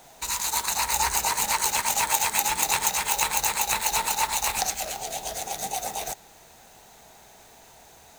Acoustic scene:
restroom